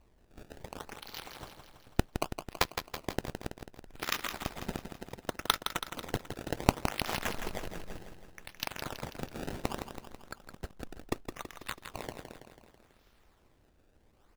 Chomping on celery. Most of the breathing and chewing have been edited out. Enjoy!